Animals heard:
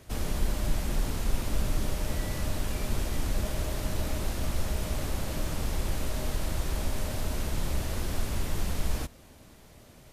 Hermit Thrush